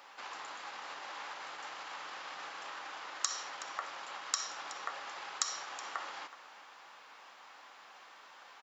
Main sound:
valve